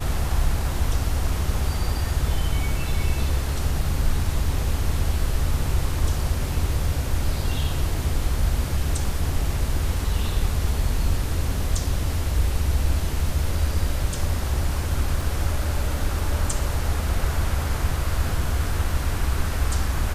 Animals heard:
Black-throated Green Warbler, Eastern Chipmunk, Hermit Thrush, Red-eyed Vireo